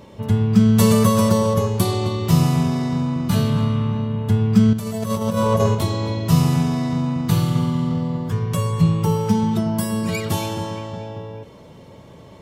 Acoustic Guitar chill intro 120bm
This is a mellow acoustic nylon guitar intro with a bit of delay and reverb recorded at 120bpm
intro, guitar, acoustic, nylon-guitar, delay, 120bpm